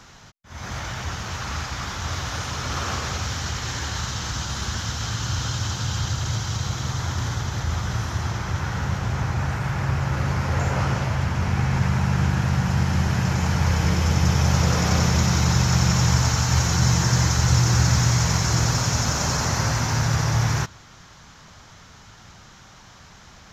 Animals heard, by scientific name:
Neotibicen tibicen